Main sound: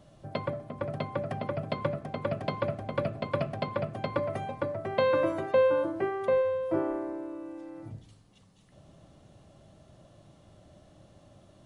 piano